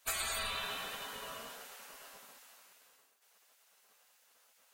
catapult for tiny things
recordings of a grand piano, undergoing abuse with dry ice on the strings
scratch, torture, dry